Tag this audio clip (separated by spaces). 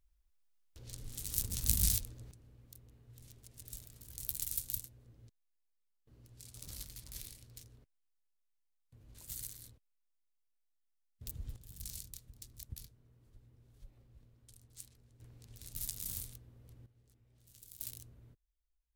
Diamonds-in-a-bag Diamonds pouring-diamonds steel